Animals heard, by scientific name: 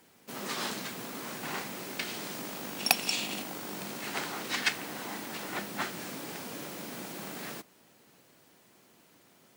Chorthippus biguttulus